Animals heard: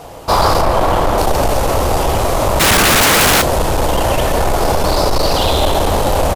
Magnolia Warbler, Mourning Warbler, Red-eyed Vireo